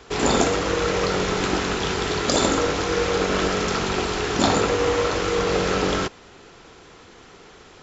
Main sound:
pump